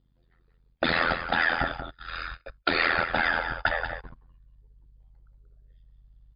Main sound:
cough